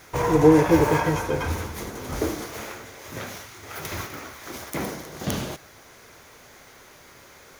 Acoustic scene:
elevator